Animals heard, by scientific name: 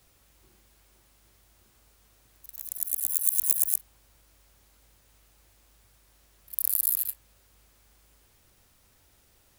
Pseudochorthippus parallelus